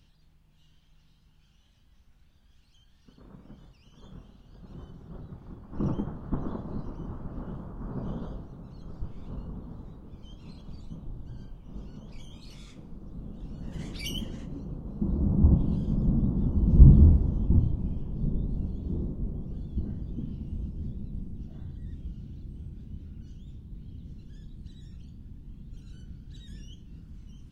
Birds & Thunder 3
I love it when it rains and thunders. Recorded from my back yard (under a veranda). The sounds of parrots and other birds can be heard as the thunder storm rolls in. Recording chain: AT3032 stereo mics (50 cm spacing) - Edirol R44 (digital recorder).
atmosphere, bang, birds, boom, field-recording, nature, parrots, rain, storm, thunder, weather